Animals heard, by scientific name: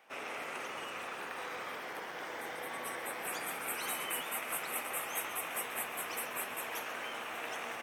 Yoyetta celis